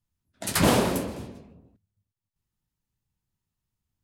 small-metal-hit-02
Metal rumbles, hits, and scraping sounds. Original sound was a shed door - all pieces of this pack were extracted from sound 264889 by EpicWizard.
rod, impact, iron, nails, hammer, scrape, metallic, hit, ting, shiny, bell, shield, industrial, steel, rumble, metal, factory, lock, pipe, percussion, industry, blacksmith, clang